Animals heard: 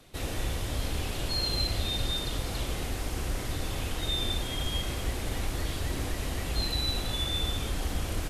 Black-capped Chickadee